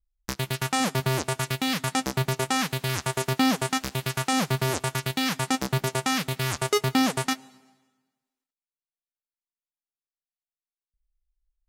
here we go low
hi end synth loop
synth, lead, loop, hard, trance